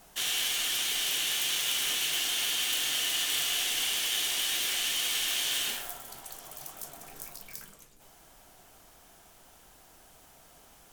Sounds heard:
bathtub (filling or washing), domestic sounds and home sounds